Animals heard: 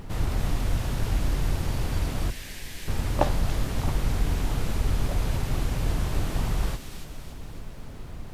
Black-throated Green Warbler